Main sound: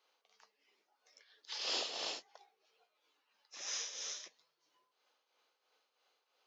sniff